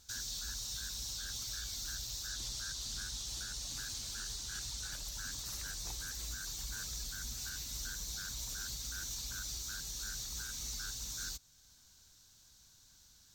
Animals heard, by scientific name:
Neocurtilla hexadactyla